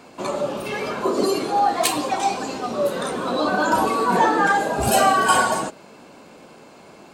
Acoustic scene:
restaurant